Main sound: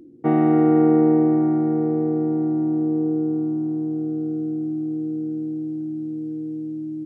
guitar